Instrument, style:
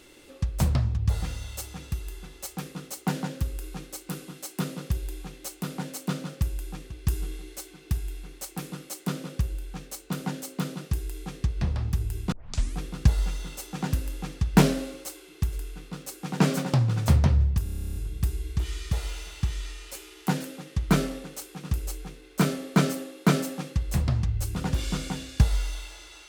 drum kit, jazz